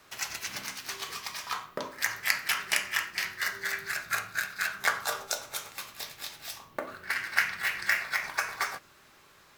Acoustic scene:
restroom